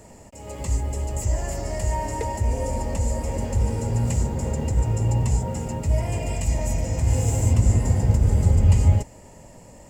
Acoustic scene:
car